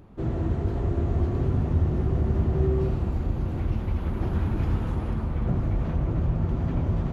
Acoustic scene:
bus